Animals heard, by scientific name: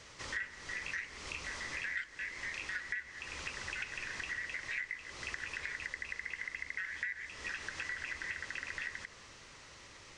Boana bischoffi, Sphaenorhynchus surdus